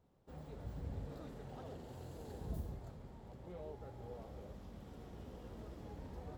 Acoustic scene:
street